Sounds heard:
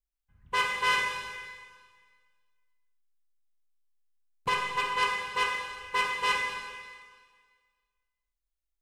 vehicle horn and car horn and honking, car, motor vehicle (road), vehicle, alarm